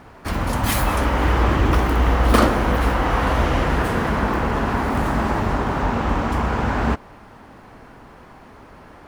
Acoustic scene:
elevator